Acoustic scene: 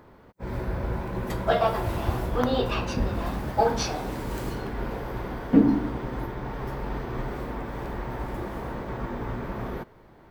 elevator